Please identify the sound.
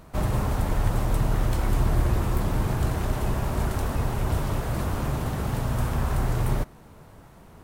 Out on the patio recording with a laptop and USB microphone. I missed the damn beep beep backup noise and the compactor door.
garbage, atmosphere, outdoor, patio, truck, field-recording, trash